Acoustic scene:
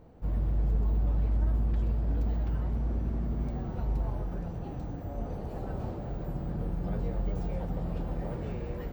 bus